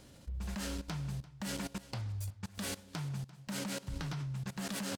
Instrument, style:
drum kit, rock